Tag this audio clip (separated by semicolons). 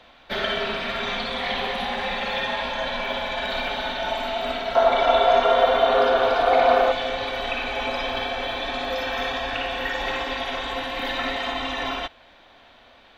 drain; submerged; water